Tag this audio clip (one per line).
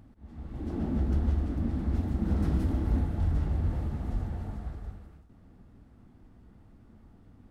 CZ
Czech
Pansk
Panska
Tram
Tunnel